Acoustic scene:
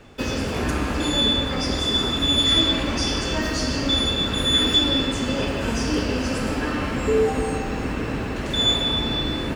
subway station